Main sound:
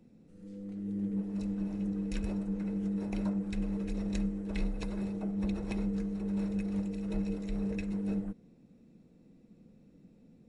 washing machine